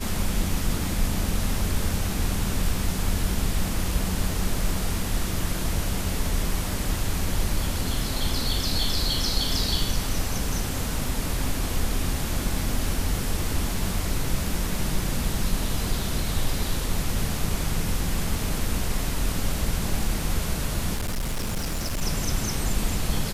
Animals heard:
Blackburnian Warbler, Ovenbird